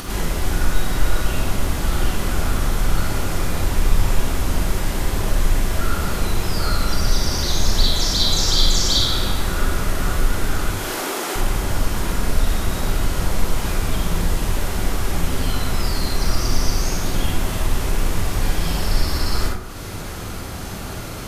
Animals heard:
American Crow, Black-throated Blue Warbler, Ovenbird, Pine Warbler, Red-eyed Vireo